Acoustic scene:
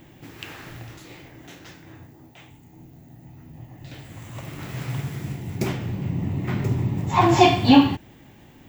elevator